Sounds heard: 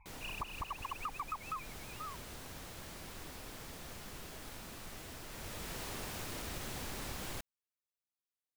animal